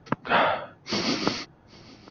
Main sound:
sniff